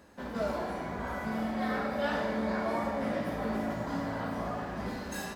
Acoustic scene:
crowded indoor